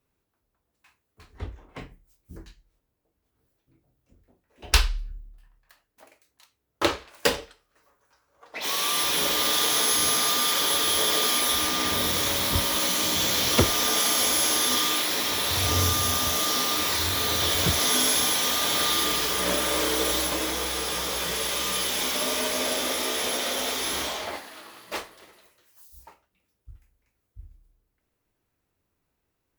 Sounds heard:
door open close, vacuum cleaner, wardrobe drawer open close